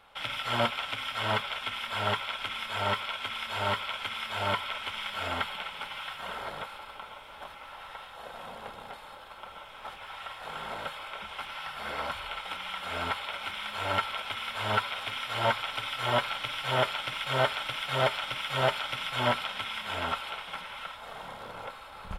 End scratch speed variations
Gramophone End scratch playback manipulation.
antique, antique-audio, End-scratch, mechanical-instrument, Playback-rate, shellac